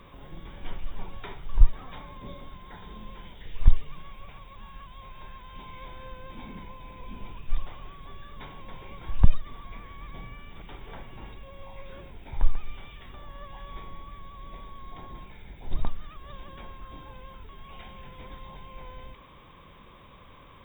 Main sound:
mosquito